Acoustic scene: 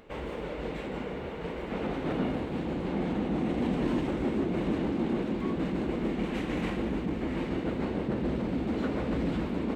subway